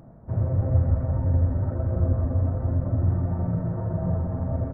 Church Drone
Edited from Orchestral Music.
drone, music, atmosphere